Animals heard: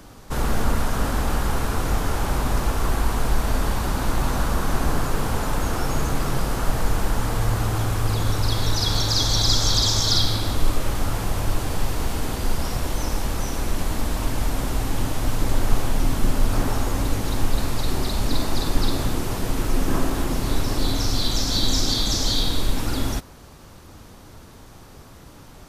Ovenbird, Red Squirrel